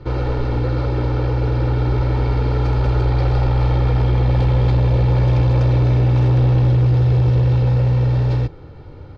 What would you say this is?
FP Inside A Drainage Pipe
Recorded inside a plastic drainage pipe with a home-made binaural microphone.
binaural, drain, dripping, sewer, water